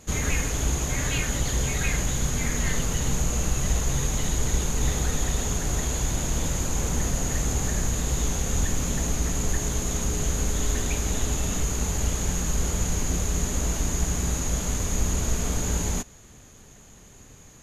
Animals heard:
Long-tailed Manakin